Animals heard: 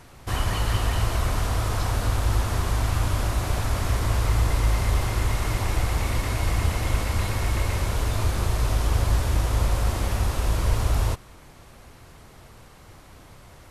Northern Cardinal, unidentified bird